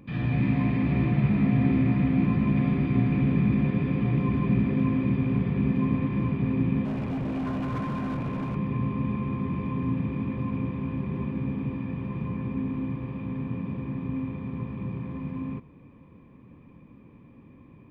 Electrical server sounds recorded and sampled from field recording. Mastered and edited through DAW software, Logic Pro X. Theme: Sci-fi, horror, ambient, scary, dark, drone, metallic and futuristic.
Industrial: Electric server, noise. Sizzle, machine, machine gear, mechanics, reverb, large room, scary. These sounds were sampled, recorded and mastered through the digital audio workstation (DAW), ‘Logic Pro X’. This pack is a collection of ambient sounds stylised on an industrial soundscape. Sampling equipment is a ‘HTC Desire’ (phone).